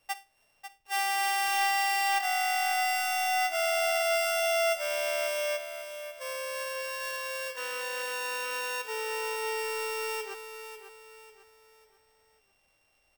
Flute - G major
Part of the Good-sounds dataset of monophonic instrumental sounds.
instrument::flute
note::G
good-sounds-id::6928
mode::major
flute, scale, Gmajor, good-sounds, neumann-U87